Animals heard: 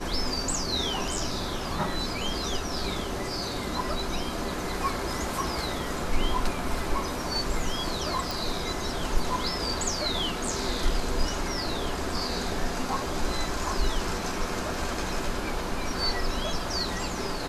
Rufous-collared Sparrow